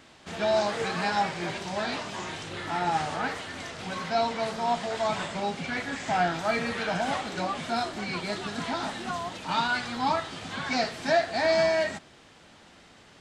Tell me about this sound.
wildwood mariners game
People playing games to win cheap prizes on the boardwalk in Wildwood, NJ recorded with DS-40 and edited in Wavosaur.
ambiance, boardwalk, field-recording, nj, wildwood